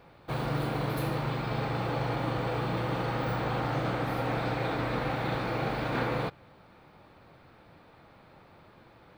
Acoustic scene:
elevator